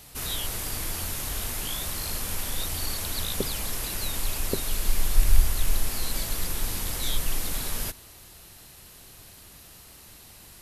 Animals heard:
Eurasian Skylark